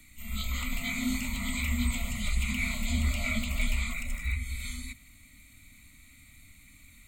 Enigmatic Loop 1
A mix of a different loop percussions played by a percussionist.
Assemblage de plusieurs sons tous differents. Une bonne dizaine de sons empilés...Quelques effets de wah wah flanger et autres pigments sonores.
Bruit, Babil, Alien, Bizarre, Star, brew, Spoc, Speak, Noise, Talk